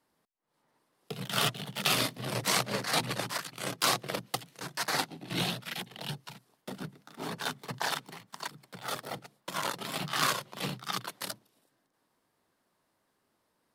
Icy car
Removing ice from a car. Recorded with a Zoom H1.
car, field-recording, frost, ice, snow, winter